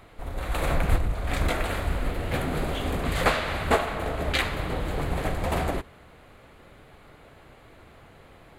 Waterloo, south bank skaters